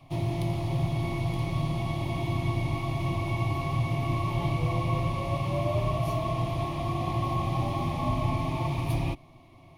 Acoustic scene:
subway